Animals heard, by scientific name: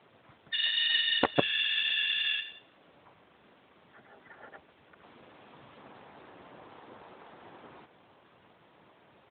Eugryllodes escalerae